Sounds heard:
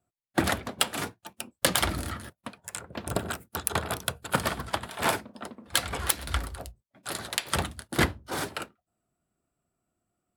thump and thud